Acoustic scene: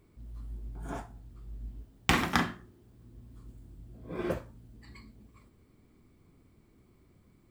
kitchen